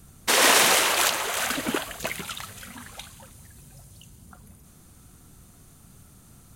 splash body dive into water pool
recorded with Sony PCM-D50, Tascam DAP1 DAT with AT835 stereo mic, or Zoom H2
dive, body, water, into, pool, splash